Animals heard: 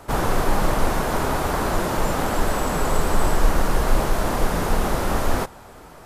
Golden-crowned Kinglet